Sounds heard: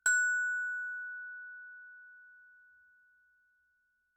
glockenspiel, mallet percussion, percussion, musical instrument, music